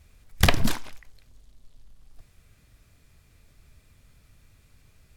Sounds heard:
splash and splatter, liquid